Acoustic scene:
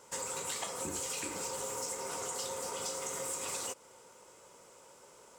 restroom